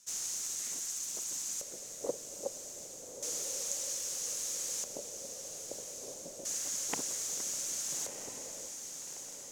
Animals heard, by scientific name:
Omocestus bolivari